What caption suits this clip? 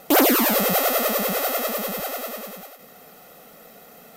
7th fail sound